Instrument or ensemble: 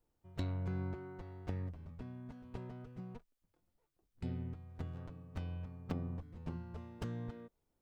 acoustic guitar